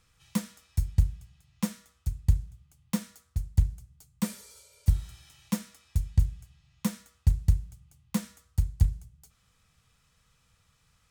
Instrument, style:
drum kit, rock